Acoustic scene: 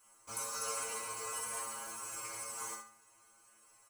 subway station